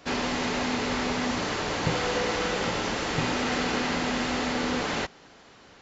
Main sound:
slide rail